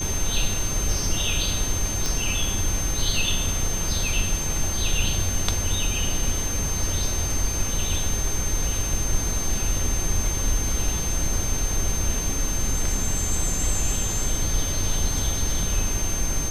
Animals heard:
Black-and-white Warbler, Ovenbird, Red-eyed Vireo